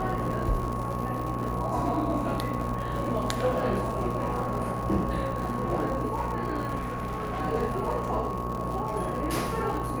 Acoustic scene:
cafe